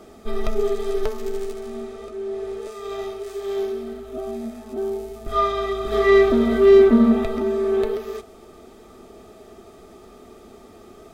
a collection of sinister, granular synthesized sounds, designed to be used in a cinematic way.